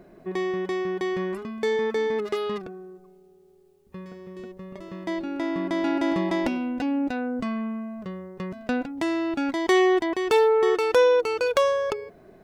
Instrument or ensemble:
acoustic guitar